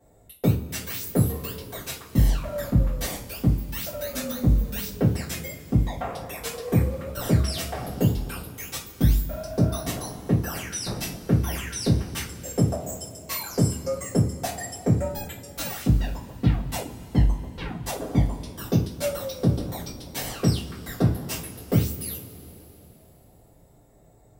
rock crushes scissors
beat, digital, electronic, fm, loop, modular, synth, synthesizer, weird